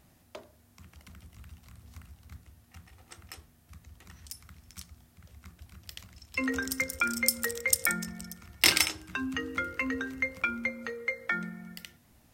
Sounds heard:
keyboard typing, keychain, phone ringing